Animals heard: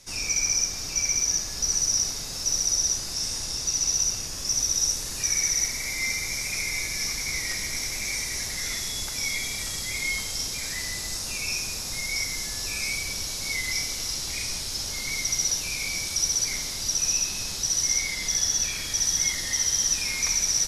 Amazonian Grosbeak, Black-faced Antthrush, Cinereous Tinamou, Cinnamon-throated Woodcreeper, Scale-breasted Woodpecker, Spix's Guan, White-necked Thrush